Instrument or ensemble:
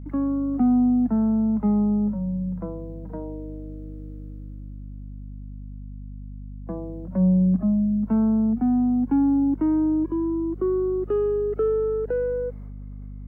electric guitar